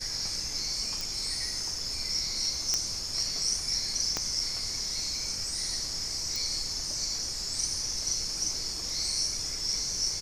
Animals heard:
Long-billed Woodcreeper, Thrush-like Wren